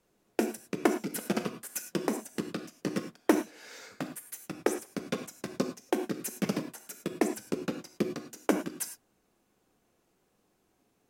Some fast drum beatboxing beats for looping or whatnot - all done with my vocals, no processing.
Percussion, male, looping, drum, hiphop, chanting, bass, wellllll, beatboxing, well, beat, tribalchant, beatbox, snare, detroit, highhat, loop, tribal